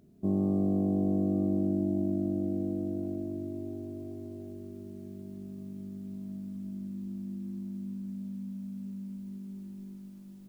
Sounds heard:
keyboard (musical), musical instrument, music